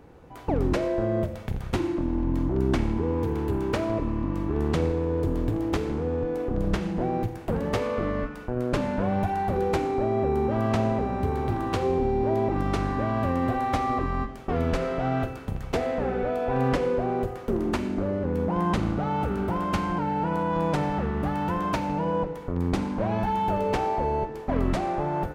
Output from an Analog Box circuit I built (a jambot): all sounds, instruments, controls, rhythms, etc., are performed by the native circuit itself. I did mix and perhaps do a bit of mastering in Cool Edit Pro afterward, but otherwise the FX are also done by the Analog Box circuit. This is actually a mix from 2 or 3 different variations starting with the same random seed. Toward the end, the version with the "vocoder" (emphasizing some formant frequencies chosen at random) wasn't quite that long so I faded it out, so you're left with a different sound there. This isn't perhaps long enough for some purposes, but I have the circuit handy and could generate whatever length anyone requires. Consider this a teaser. Sure, it's not quite what you might get out of a truly musical automaton like Band in a Box, but hey, this is a low-level circuit! I thought the overall sound of this was unusual enough to deserve a listen, so I posted just a piece of it.
synthetic, music